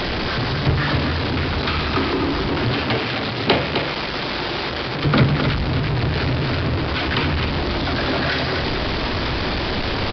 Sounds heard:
wardrobe drawer open close